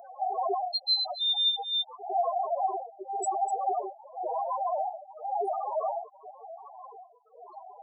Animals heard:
Black-capped Chickadee